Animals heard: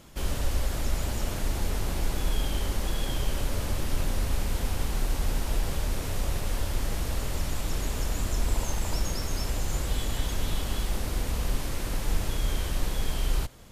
Black-and-white Warbler, Black-capped Chickadee, Blue Jay